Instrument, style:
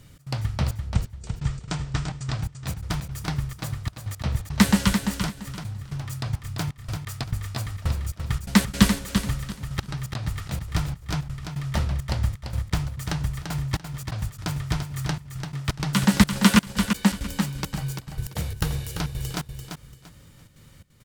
drum kit, latin